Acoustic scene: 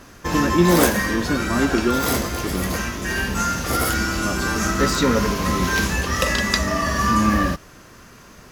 restaurant